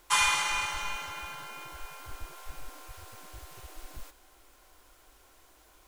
8" paiste pst5 splash cymbal recorded with h4n as overhead and a homemade kick mic.